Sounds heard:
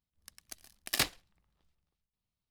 wood